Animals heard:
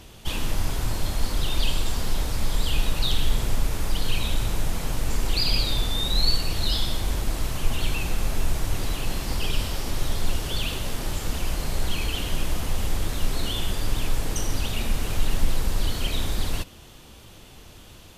Black-throated Blue Warbler, Eastern Wood pewee, Red-eyed Vireo